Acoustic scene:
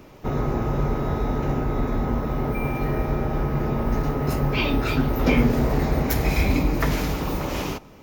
elevator